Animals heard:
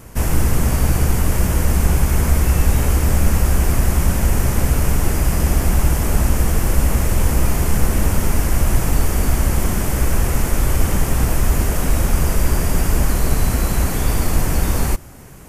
Black-throated Green Warbler, Hermit Thrush, Winter Wren